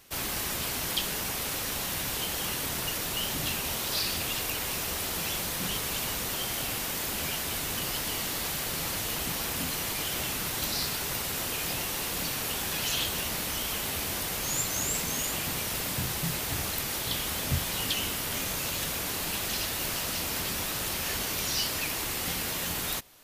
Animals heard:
Red-cheeked Cordonbleu